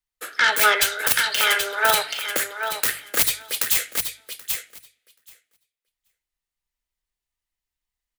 rock and roll made by my voice!
this rock and roll song is made by my voice! hope you guys like it!
roll, yay, yea, me, rock, sounds, voice, by